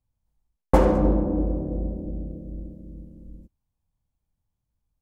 To make these sounds, I hit my knuckles onto a thin sheet of metal on a bookshelf. The last sound on the recording was also made by dropping a coin onto the same spot on the shelf.